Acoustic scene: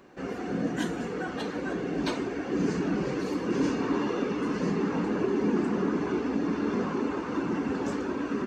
subway